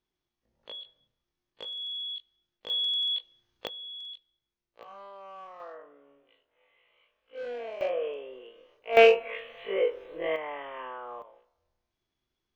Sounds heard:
alarm